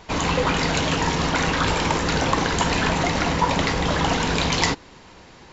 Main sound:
pump